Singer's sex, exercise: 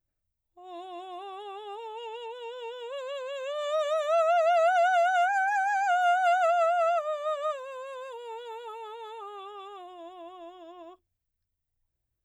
female, scales